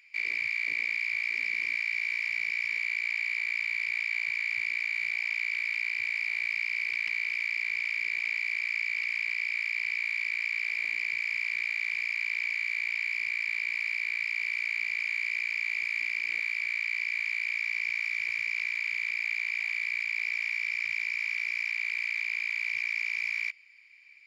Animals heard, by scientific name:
Gryllotalpa africana